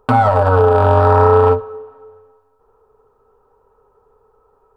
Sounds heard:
musical instrument, music